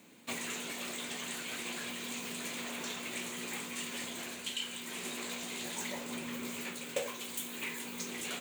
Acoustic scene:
restroom